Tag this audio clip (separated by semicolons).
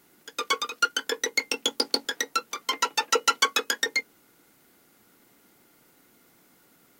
percussion; noise; fiddle; violin; strings; bowed